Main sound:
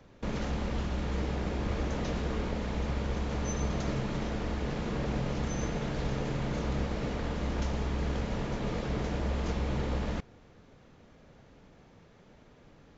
fan